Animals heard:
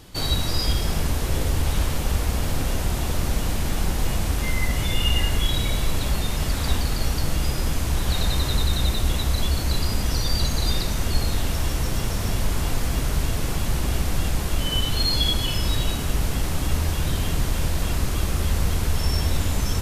Hermit Thrush, Red-breasted Nuthatch, Winter Wren